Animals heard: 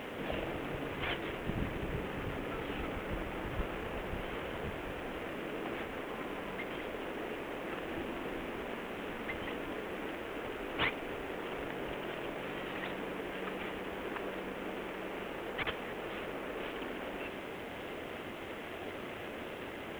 Hawaii Amakihi, Palila